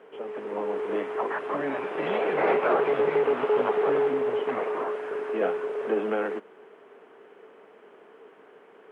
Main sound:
speech